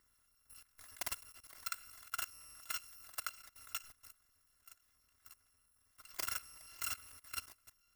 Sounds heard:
chewing and mastication, dog, domestic animals and pets, animal